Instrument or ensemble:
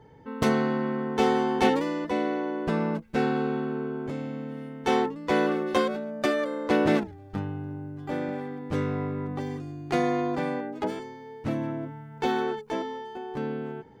acoustic guitar